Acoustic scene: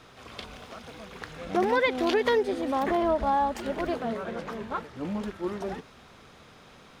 park